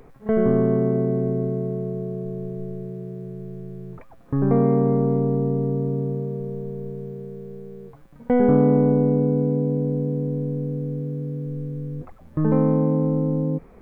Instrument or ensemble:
electric guitar